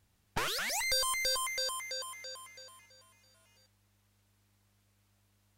comet high C portamento from low F
A portamento slide from the lowest key (F) to the highest (C) on the comet program from Yamaha pss170
comet, portamento